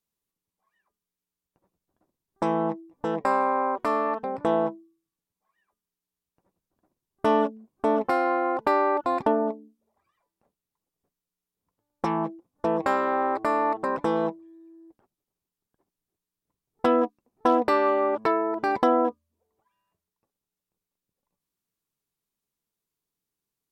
slightly distorted blues guitar 12 bar